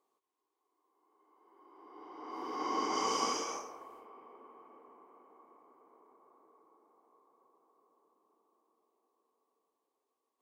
Male creepy blowing.Fade in and tail reverb 1-4(dns,Eq,MS,rvrb)
Otherworldly sound of male breathing. Close and walk-through stereo panorama. My voice was recorded, then processed with noise reduction. The processing includes equalization(remove voice resonances) and impulse reverb (including reverse) with filtering. Enjoy it. If it does not bother you, share links to your work where this sound was used.
Note: audio quality is always better when downloaded.
fx, shadow, effect, swish, suspense, ghost, whoosh, creepy, breathing, eerie, sound, game, sfx, nightmare, scary, male, sound-design, terrifying, dark, sinister, spooky, fear, cinematic, phantom, film, swoosh, thrill, horror, blowing, reverb